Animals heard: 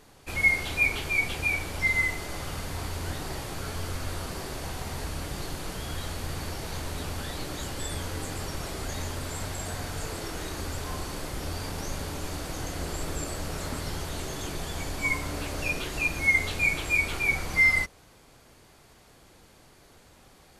Yellow-backed Oriole